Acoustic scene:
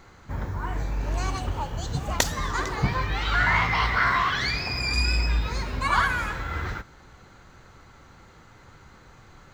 park